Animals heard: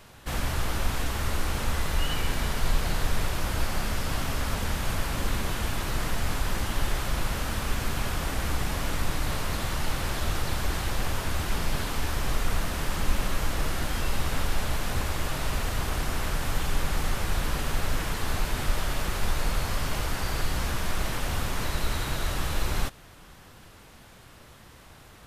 Winter Wren, Wood Thrush